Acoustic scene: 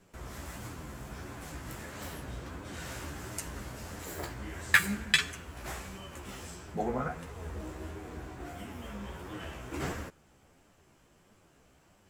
restaurant